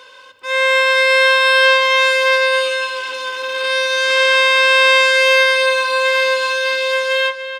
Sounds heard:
bowed string instrument, musical instrument, music